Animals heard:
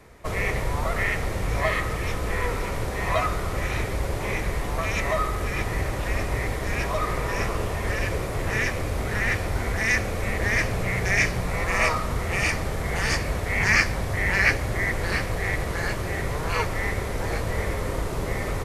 Canada Goose, Mallard